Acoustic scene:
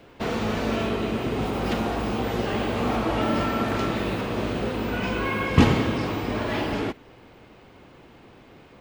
cafe